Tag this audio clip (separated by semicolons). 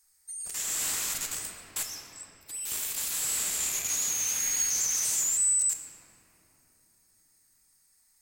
neural-network; glitch; digital; random; harsh; noise; lo-fi